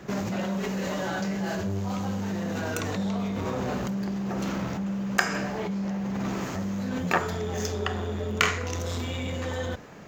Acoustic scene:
restaurant